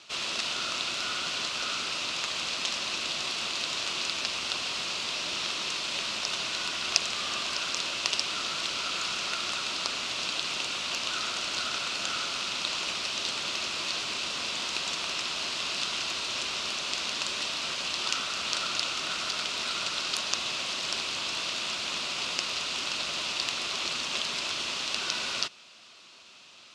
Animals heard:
American Crow